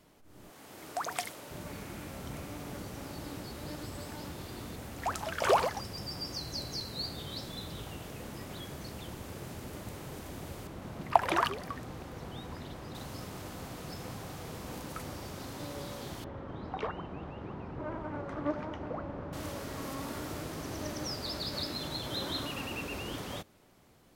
Järvenranta toukokuussa, hiljaista, pikkukalat pulahtavat tyynen veden pinnassa. Hyönteisiä ja taustalla vähän pikkulintuja. Metsän kohinaa. Kevät, kesä.
Äänitetty / Rec: Zoom H2, internal mic
Paikka/Place: Suomi / Finland / Sysmä, Soiniemi
Aika/Date: 26.05.2012